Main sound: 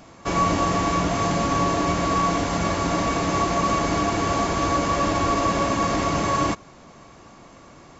fan